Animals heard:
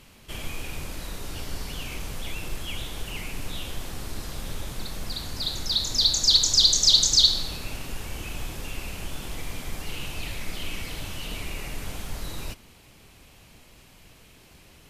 American Robin, Black-throated Blue Warbler, Ovenbird, Rose-breasted Grosbeak, Scarlet Tanager